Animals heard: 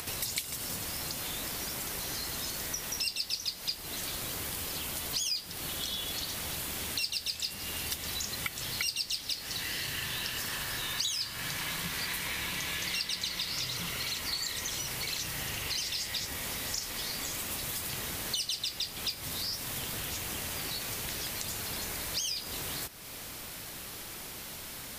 Speckled Mousebird